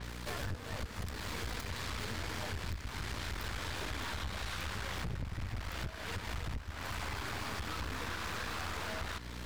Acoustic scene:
park